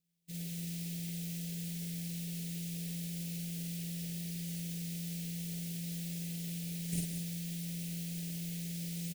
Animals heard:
Hawaii Amakihi